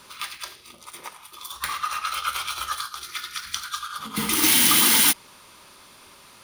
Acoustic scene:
restroom